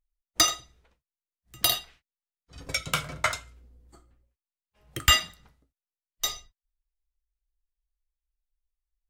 cutlery utensil spoon fork knife down plate nice detail roomy